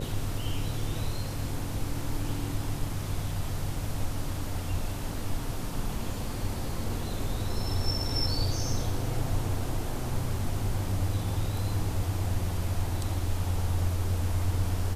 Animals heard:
Black-throated Green Warbler, Eastern Wood pewee, Scarlet Tanager